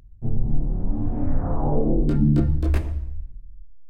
Music effect in the case player loses the fight - classic 90s style video-game